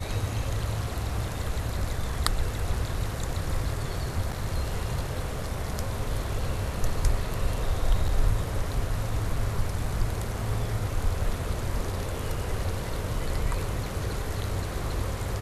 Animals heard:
Northern Cardinal